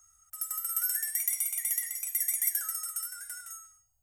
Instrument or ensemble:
flexatone